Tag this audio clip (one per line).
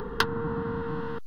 collab-1
FM
frequency-modulation
perc
percussion
synth
synthesized